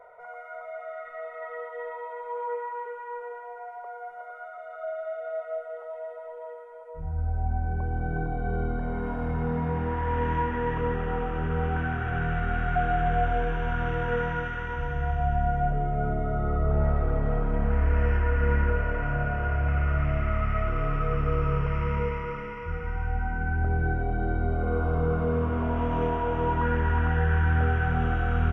sci-fi music created for various purposes. Created with a syntheziser and recorded with MagiX studios.